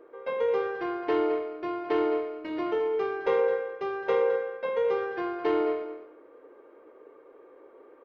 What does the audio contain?
A member of the Delta loopset, consisting of a set of complementary synth loops. It is in the key of C major, following the chord progression C7-F7-C7-F7. It is four bars long at 110bpm. It is normalized.
110bpm, piano